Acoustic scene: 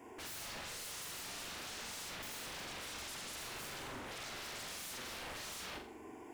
cafe